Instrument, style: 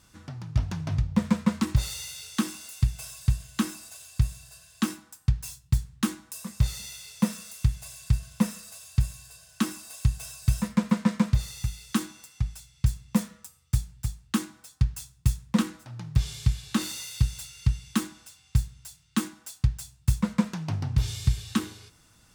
drum kit, rock